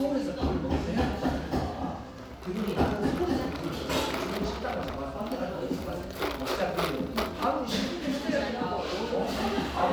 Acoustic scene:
cafe